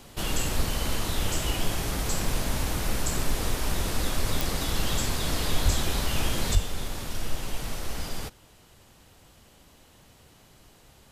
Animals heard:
Black-throated Green Warbler, Ovenbird, Purple Finch